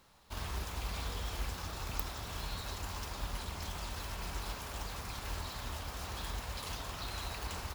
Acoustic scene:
park